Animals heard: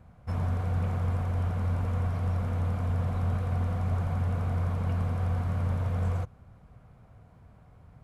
Red-winged Blackbird